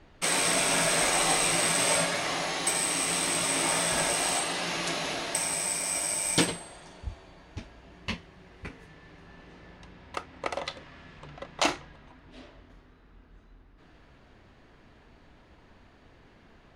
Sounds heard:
bell ringing, footsteps, vacuum cleaner